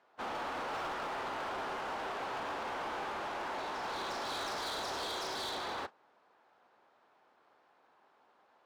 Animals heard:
Ovenbird